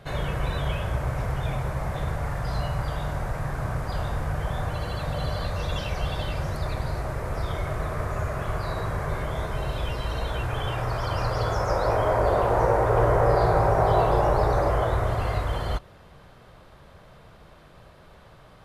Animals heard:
Common Yellowthroat, Gray Catbird, Veery, Yellow Warbler